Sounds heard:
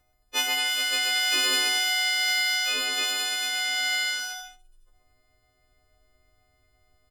bowed string instrument, musical instrument, music